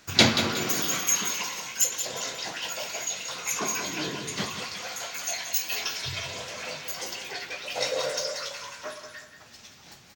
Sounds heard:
running water